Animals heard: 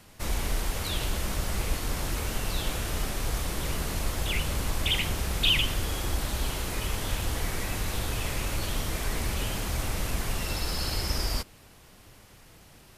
Orange-crowned Warbler, Western Tanager